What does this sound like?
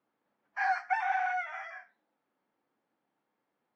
The Rooster in my yard
This is the sound of one of my roosters showing of the neighbors rooster.
rooster, chicken, cock-a-doodle-doo